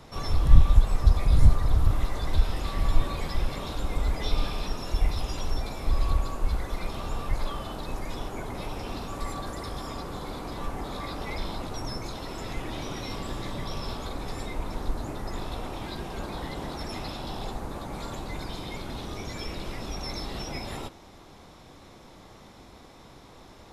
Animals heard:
Canada Goose, Common Grackle, Red-winged Blackbird